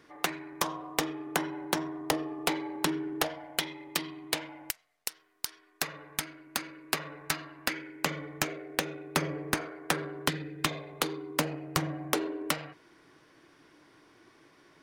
A sound sequence captured from different points of my physical model and different axes. Some post-processing (dynamic compression) may present.
finite-element-method, synthesis, weird